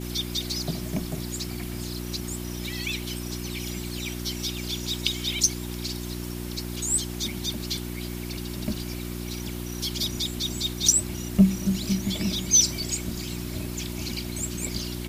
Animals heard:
Red-cheeked Cordonbleu, Scarlet-chested Sunbird, White-fronted Bee-eater